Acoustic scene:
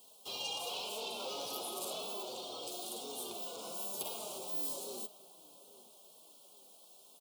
crowded indoor